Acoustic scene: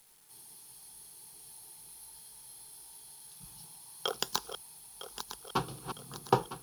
kitchen